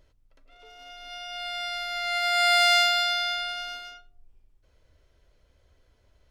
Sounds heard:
bowed string instrument, musical instrument, music